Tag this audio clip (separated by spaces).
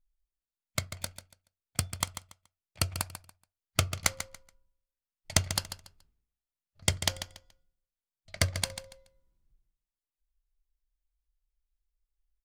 light switches string pull click switch toggle roof